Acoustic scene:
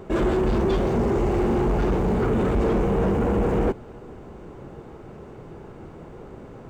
subway